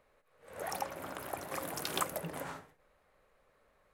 paisaje sonoro fuente de agua
Sónido de la fuente de agua, en la facultad Arquitectura, Arte, Ingeniería y Diseño (Edificio C) UEM, Villaviciosa de Odón.